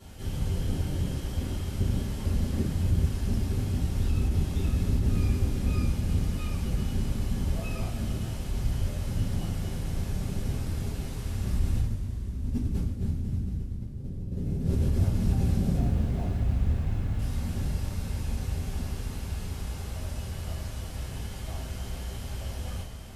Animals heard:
Brown Jay